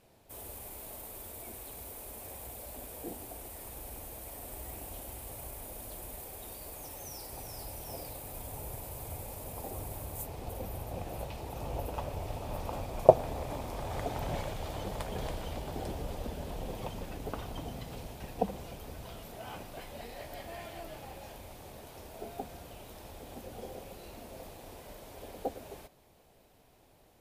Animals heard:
Spectacled Weaver